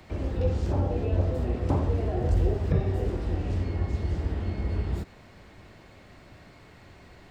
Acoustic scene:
restaurant